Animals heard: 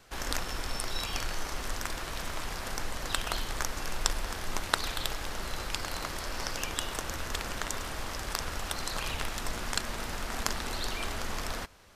Black-throated Blue Warbler, Black-throated Green Warbler, Red-eyed Vireo